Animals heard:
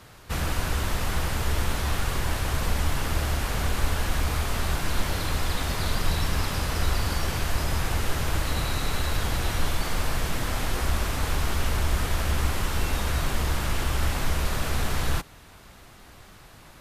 Ovenbird, Winter Wren